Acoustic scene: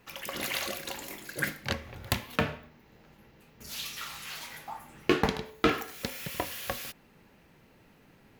restroom